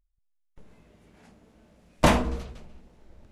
cerrar puerta
recorded from my house how I closed the door tightly
close, closing, door, doors, heavy, Metal